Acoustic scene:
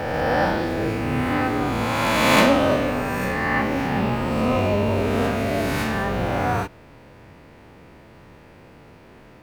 crowded indoor